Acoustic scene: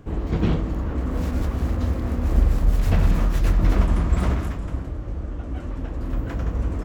bus